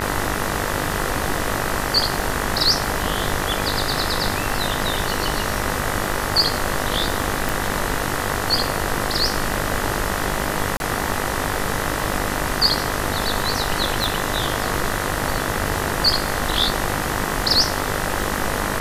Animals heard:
Dusky Flycatcher, Fox Sparrow